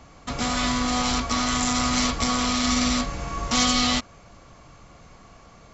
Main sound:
slide rail